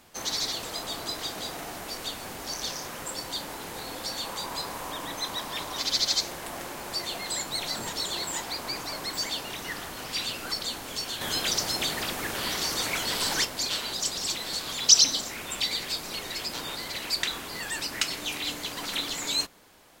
late morning in early autumn outside the village of sayda in the east german erzgebirge forest area.
birdsong, some frogs, forest noises and a distant highway can be heard.
recorded with a zoom h2, 90° dispersion.
athmo, atmo, birds, countryside, field, field-recording, frogs, nature, rural, woodland